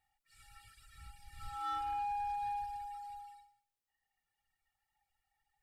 glass - blowing over glass bottle 05
Blowing over the opening of a glass bottle.